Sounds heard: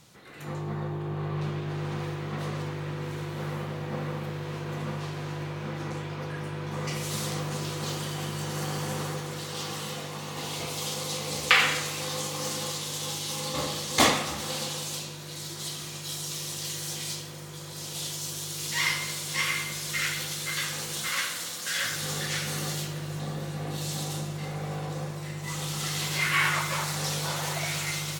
cutlery dishes, microwave, running water, wardrobe drawer open close